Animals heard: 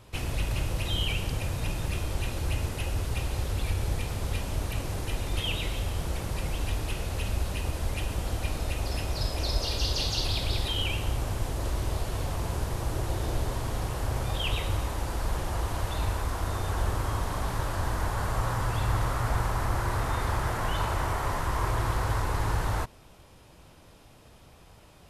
Great Crested Flycatcher, Yellow-throated Vireo